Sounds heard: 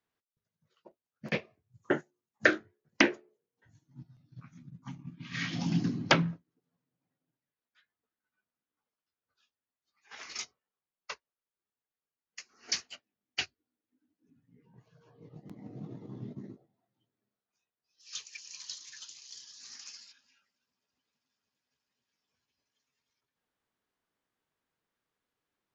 door open close, footsteps, running water, wardrobe drawer open close